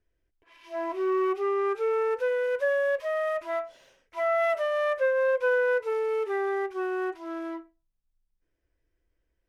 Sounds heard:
wind instrument and woodwind instrument, musical instrument, music